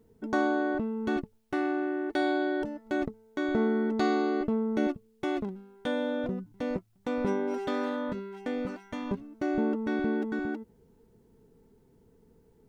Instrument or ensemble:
acoustic guitar